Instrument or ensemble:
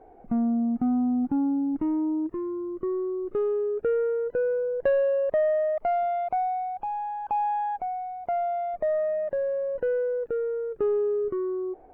electric guitar